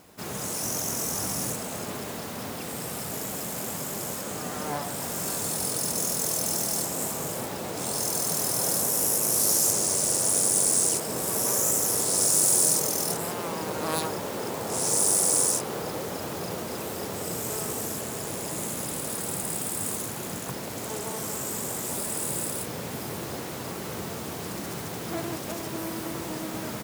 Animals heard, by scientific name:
Chorthippus yersini